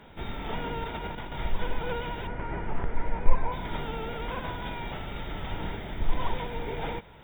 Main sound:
mosquito